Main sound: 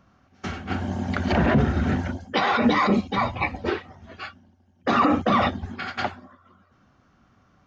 cough